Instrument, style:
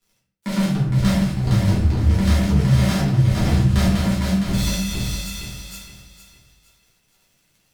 drum kit, soul